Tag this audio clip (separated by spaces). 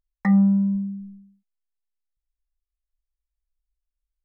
instrument marimba percussion wood